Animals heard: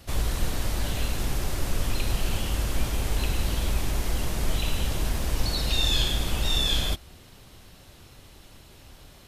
American Robin, Blue Jay, Blue-headed Vireo